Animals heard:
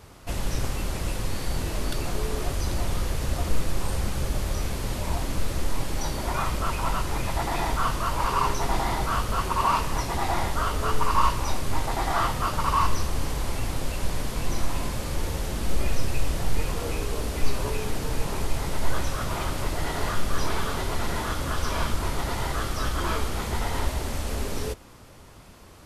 Colombian Chachalaca